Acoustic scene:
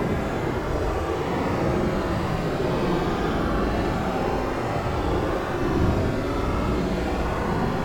subway